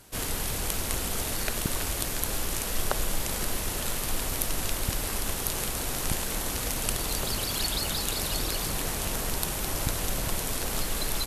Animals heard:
Hawaii Amakihi